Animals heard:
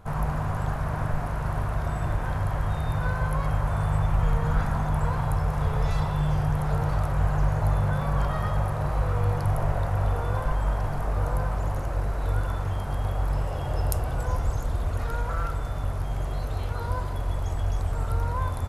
Black-capped Chickadee, Canada Goose, Song Sparrow, unidentified bird